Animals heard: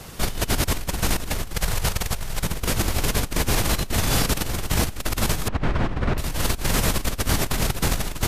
Hermit Thrush